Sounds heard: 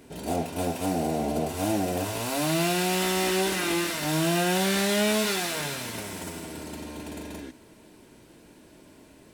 sawing, engine, tools